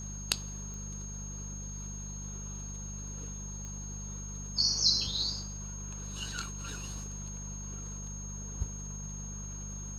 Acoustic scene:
park